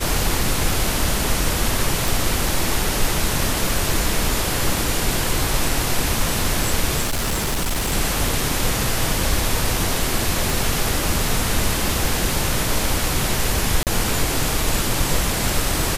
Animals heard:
Golden-crowned Kinglet